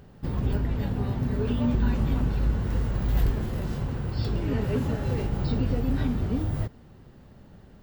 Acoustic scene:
bus